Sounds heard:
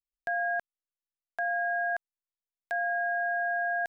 telephone, alarm